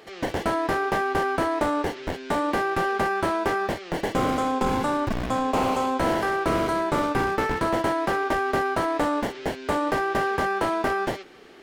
Video game music loop
Video game-esque music loop. Perfect for games, animations, and other types of media. Made in BeepBox.
chip, 8-bit, vgm, bleep